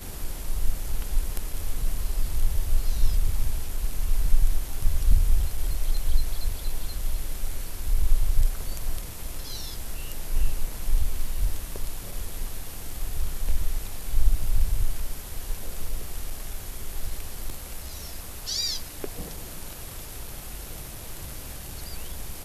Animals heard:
Hawaii Amakihi